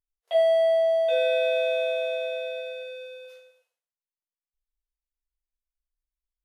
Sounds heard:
doorbell, door, domestic sounds and home sounds, alarm